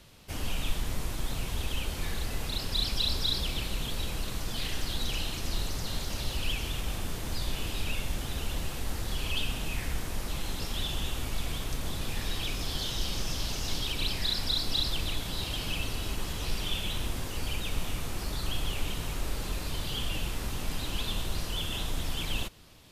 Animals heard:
Mourning Warbler, Ovenbird, Red-eyed Vireo, Veery